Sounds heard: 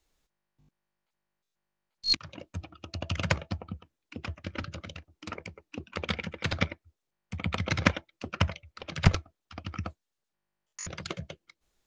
keyboard typing